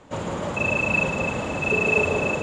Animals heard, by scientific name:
Oecanthus pellucens